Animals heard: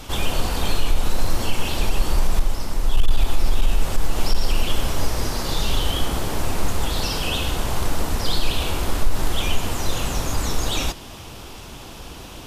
Black-and-white Warbler, Chestnut-sided Warbler, Eastern Wood pewee, Red-eyed Vireo